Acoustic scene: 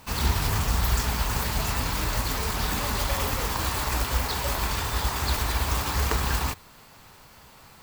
park